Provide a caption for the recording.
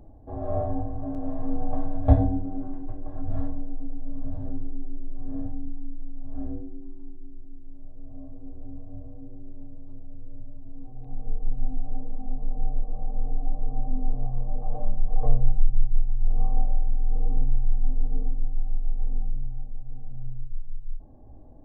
FX SaSc Low Metallic Movement Impacts Hits Metal Cable Car Geofon
Low Metallic Movement Impacts Hits Metal Cable Car Geofon